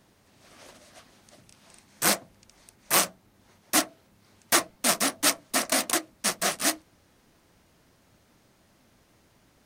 Cuaderno Espiral
book, cuaderno, cumbia, Espiral